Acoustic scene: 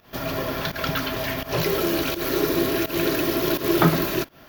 restroom